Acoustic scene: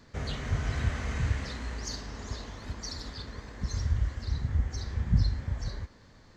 residential area